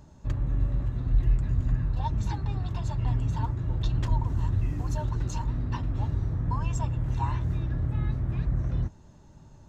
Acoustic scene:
car